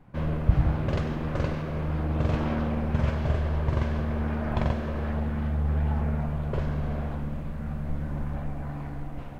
This is a file that uses multiple files from this website put into one. I wanted to make a semi realistic gunfight and found a few clips to use.
There is a lot of gunfire in the beginning. A quarter or halfway through the audio, the gunfire peters out to a few weapons and background noise firing with the occasional sniper fire.
explosion, mix, battle, war, gunfire, audacity